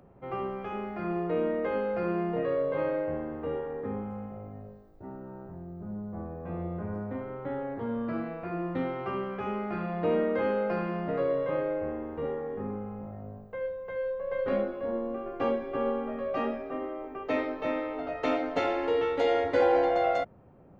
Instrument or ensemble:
solo piano